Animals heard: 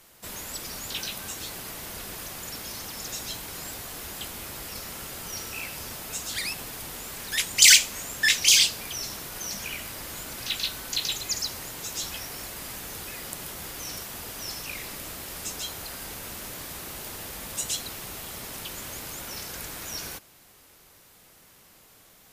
Gray-backed Camaroptera, White-browed Sparrow-Weaver, Yellow-spotted Bush Sparrow